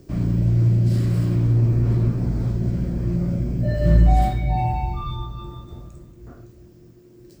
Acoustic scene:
elevator